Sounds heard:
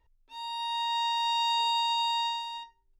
bowed string instrument, musical instrument, music